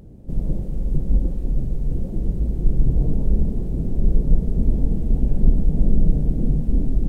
Last time it thundered at the cottage I had forgotten to bring the recording equipment, but not now. Thunder with a lot of deep bass
Mikrophones 2 OM1(line-audio)
Wind protect Röde WS8
low, nature, rumble, low-frequency, field-recording, bas, lightning, weather, thunderstorm, storm, deep-bass, thunder-storm, thunder, rain